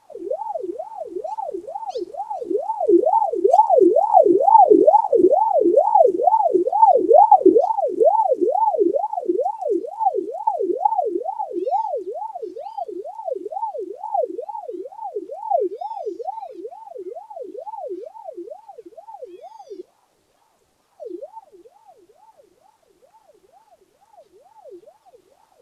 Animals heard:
Chinese Hwamei, Hawaii Amakihi, Hawaiian Hawk